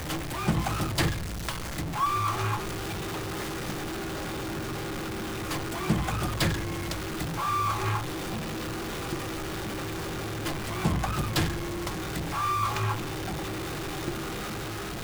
Recording of a bookletizer, which is a device that staples and folds paper, making a simple booklet.